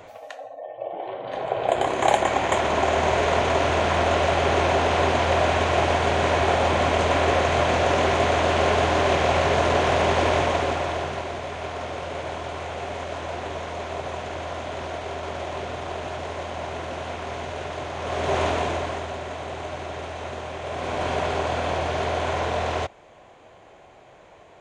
Fan heater 01
A fan heater in a bedroom.